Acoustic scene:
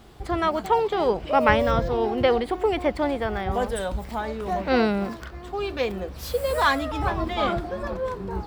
park